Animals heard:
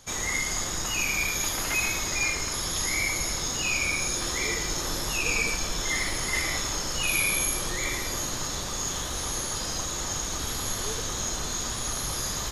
Amazonian Motmot, Hauxwell's Thrush